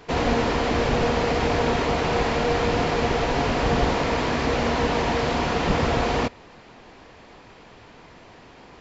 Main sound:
fan